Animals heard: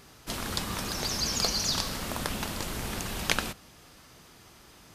American Crow, Chestnut-sided Warbler